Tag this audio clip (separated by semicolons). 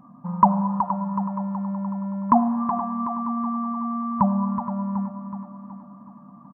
127; loop; trancegate; sample; synth; sound; trance; korg; synthie; bpm; c64; gate; siel; ms; opera; 2000